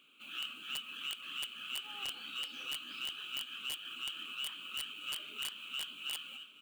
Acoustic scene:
park